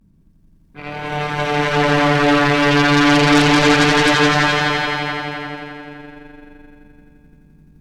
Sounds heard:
bowed string instrument, musical instrument, music